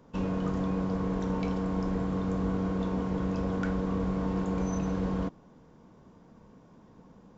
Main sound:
pump